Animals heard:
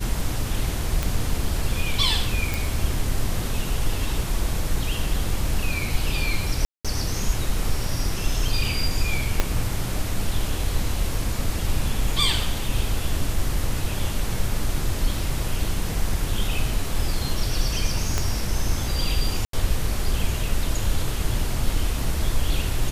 Black-throated Blue Warbler, Black-throated Green Warbler, Red-eyed Vireo, Tufted Titmouse, Yellow-bellied Sapsucker